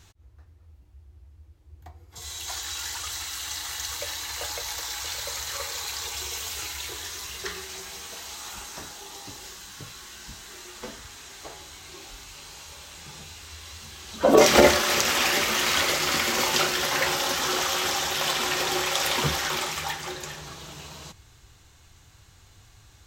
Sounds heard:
footsteps, running water, toilet flushing